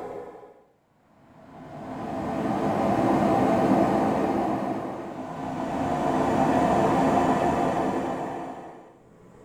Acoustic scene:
kitchen